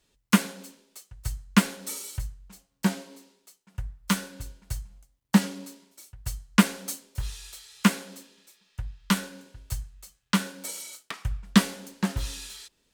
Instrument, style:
drum kit, soul